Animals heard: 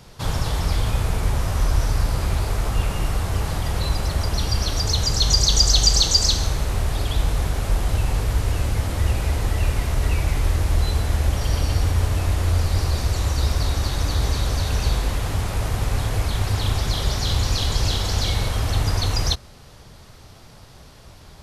Eastern Towhee, Northern Cardinal, Ovenbird